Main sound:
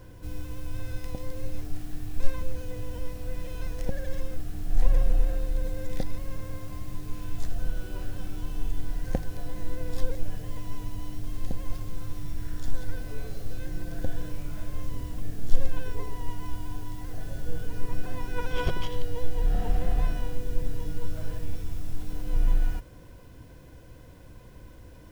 mosquito